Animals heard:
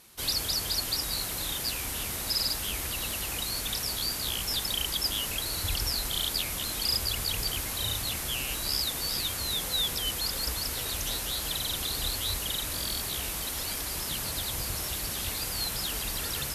Eurasian Skylark, Hawaii Amakihi